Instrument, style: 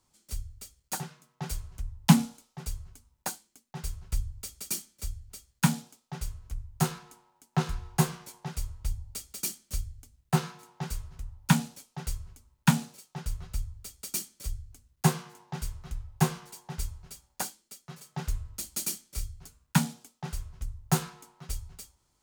drum kit, neworleans